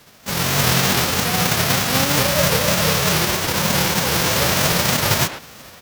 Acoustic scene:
residential area